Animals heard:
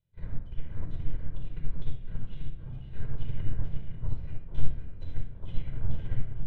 Black-capped Chickadee, Red-eyed Vireo, Veery